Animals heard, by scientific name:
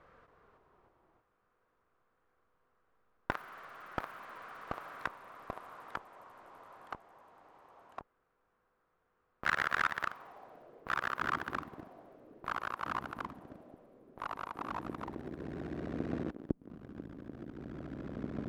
Conocephalus dorsalis